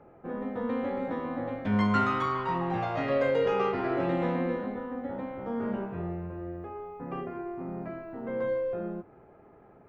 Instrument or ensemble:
solo piano